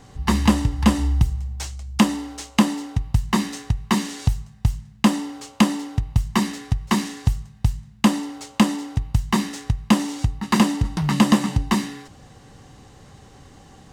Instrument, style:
drum kit, funk